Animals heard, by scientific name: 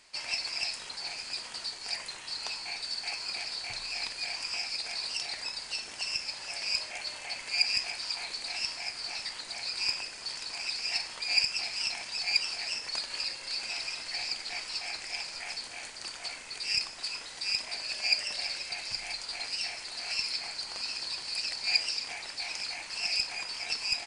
Boana raniceps, Dendropsophus minutus, Dendropsophus nanus, Elachistocleis matogrosso, Pithecopus azureus